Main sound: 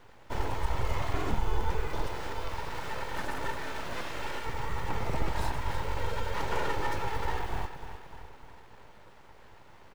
mosquito